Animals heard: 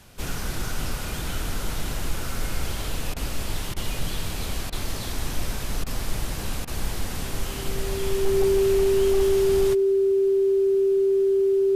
American Crow, Ovenbird, Red-eyed Vireo